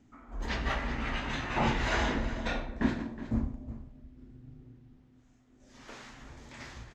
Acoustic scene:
elevator